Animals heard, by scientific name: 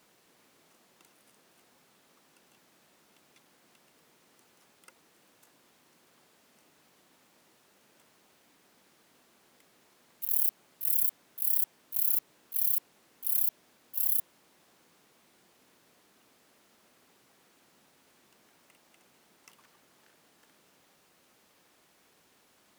Rhacocleis buchichii